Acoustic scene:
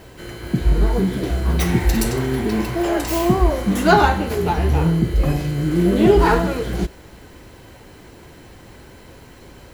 restaurant